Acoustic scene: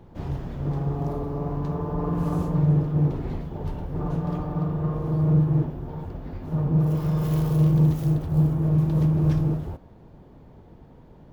bus